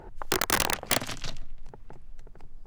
Stein Aufschlag mit langem Decay 08
Recorded originally in M-S at the lake of "Kloental", Switzerland. Stones of various sizes, sliding, falling or bouncing on rocks. Dry sound, no ambient noise.
debris, sliding, fall, nature, movement, close-miking, stone, boulders, hit, bouncing